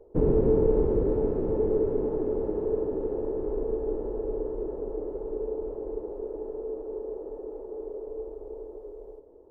A distant horn calls out over a deep blast. A low boom - part of my Strange and Sci-fi pack which aims to provide sounds for use as backgrounds to music, film, animation, or even games.
ambience, atmosphere, blast, boom, cinematic, city, dark, drum, electro, music, percussion, processed, rumble, sci-fi, space, synth